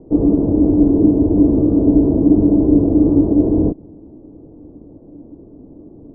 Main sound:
fan